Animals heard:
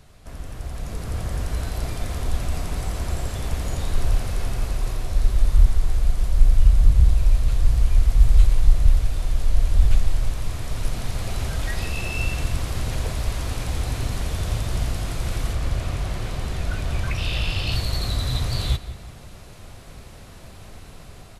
Red-winged Blackbird, unidentified bird